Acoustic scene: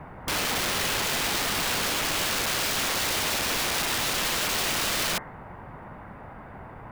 street